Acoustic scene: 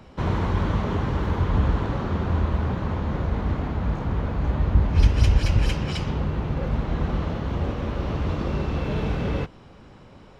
residential area